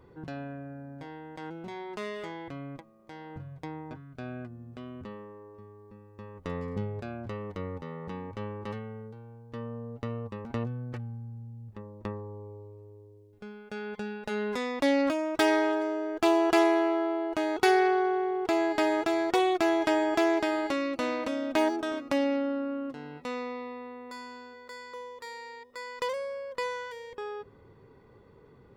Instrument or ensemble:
acoustic guitar